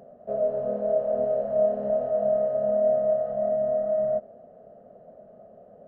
Elementary Wave 12
Ambiance, Ambience, Ambient, Atmosphere, Cinematic, Drums, Loop, Looping, Piano, Sound-Design, commercial